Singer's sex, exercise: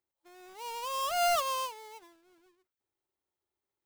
female, arpeggios